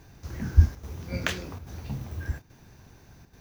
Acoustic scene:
park